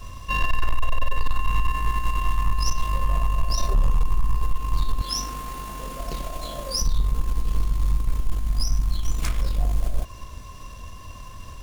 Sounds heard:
bird vocalization and bird call and bird song, telephone, bird, wild animals, animal, alarm